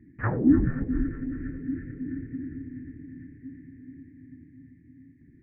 there is a long tune what i made it with absynth synthesiser and i cut it to detached sounds
ambience, ambient, atmosphere, dark, deep, digital, drone, electronic, experimental, fx, horror, noise, reverb, sample, sound-effect, space, synth